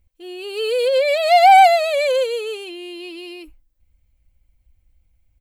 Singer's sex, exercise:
female, scales